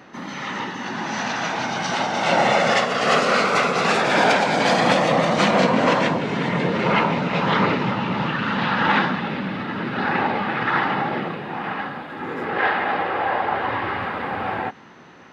An FA18 aircraft coming in to land.